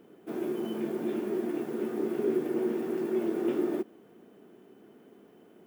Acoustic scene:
park